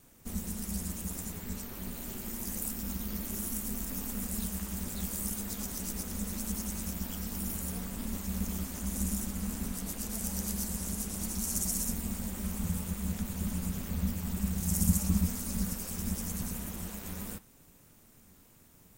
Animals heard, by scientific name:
Pseudochorthippus parallelus